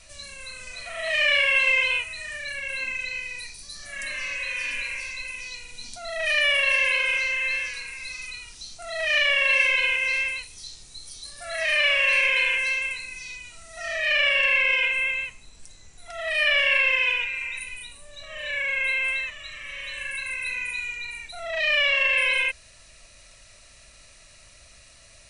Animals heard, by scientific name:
Adenomera diptyx, Physalaemus albonotatus